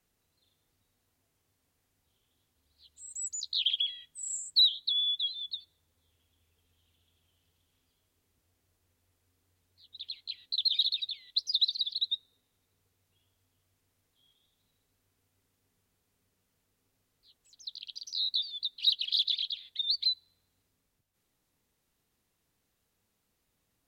Punarinta, laulu / Robin, redbreast, clear song, singing in a quiet environment, parabolic mic (Erithacus rubecula)
Punarinnan puhdasta, kirkasta laulua hiljaisessa ympäristössä. Äänitetty peilimikrofonilla. (Erithacus rubecula)
Äänitetty / Rec: Analoginen nauha, Nagra, Peilimikrofoni / Analog tape, Nagra, Parabolic mic
Paikka/Place: Suomi / Finland / Liljendal
Aika/Date: 1973
Bird, Birds, Birdsong, Field-recording, Finland, Finnish-Broadcasting-Company, Linnunlaulu, Linnut, Lintu, Luonto, Nature, Punarinta, Resbreast, Robin, Soundfx, Suomi, Tehosteet, Yle, Yleisradio